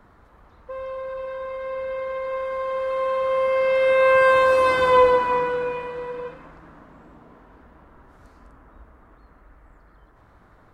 Horn Doppler 01
A recording of a passing car and its horn.
Recorded with a "zoom - H4n"